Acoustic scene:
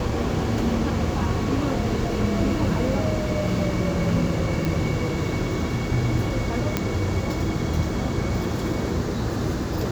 subway